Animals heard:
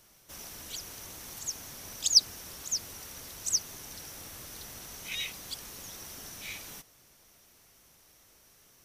Western Yellow Wagtail